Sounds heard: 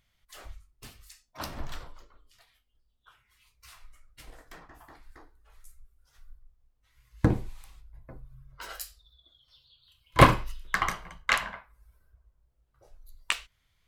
cutlery dishes, door open close, footsteps